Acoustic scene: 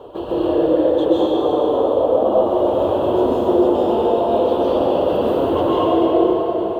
crowded indoor